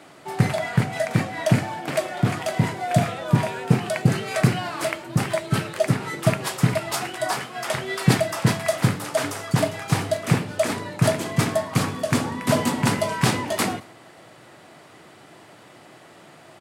17 September global day angainst-monsanto. This was recorded in front of Monsanto´s office in Argentina.